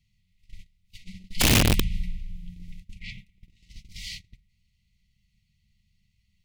slamming of a glass and steel door. Recorded with cheap Aiwa omni stereo mic and iRiver iHP120. Edit: as of November 2008 this door - and its noises - no longer exist. It has been replaced by a extremely quiet door. Miss the noisy one... / portazo de puerta de hierro y cristal